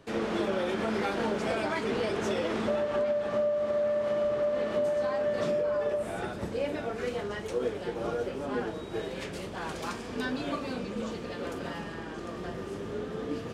Barcelona's Subway train sounds.
It's part from any modern city. People talking while it's moved by the underground from one place to another. Noise from machines. Acoustic signals. Booting. Stopping. After opening doors, a drastic level difference, due to external noises coming from the stations, amplified by their architecture: closed and using stoned materials. Mechanical noises moving wagons. Mechanical voices through the speakers to site passengers. Suddenly, in a stop, a control of the tickets. Tickets are required to the passengers, and thanks are given to those that payed. They go down on the next station. Sounds keep going: passengers talking, wheels over the rails, taca-taca from the hard parts on the wagon... and, always, motor sounds, lots of them...
soundscape, barcelona, subway, train